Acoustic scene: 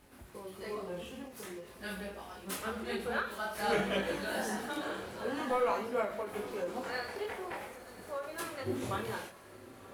crowded indoor